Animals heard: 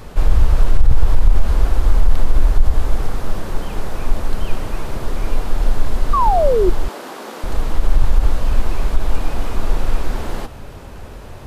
American Robin